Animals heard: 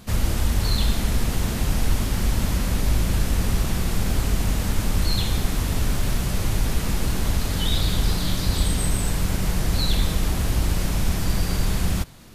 Blue-headed Vireo, Ovenbird